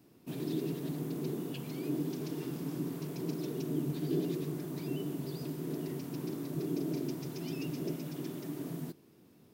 20070722.pinar 0900am
part of the '20070722.pine-woodland' pack that shows the changing nature of sound during a not-so-hot summer morning in Aznalcazar Nature Reserve, S Spain. Trailing numbers in the filename indicate the hour of recording. This particular sample includes bird calls (mostly warblers, jays and some Black Kite) a passing airplane, and distant gunshots. Except for a general buzzing in background (from flies flying high I guess) few insects near the mics. Some wind on trees... explore it yourself
ambiance, birds, donana, environmental-sounds-research, field-recording, forest, insects, nature, south-spain, summer, time-of-day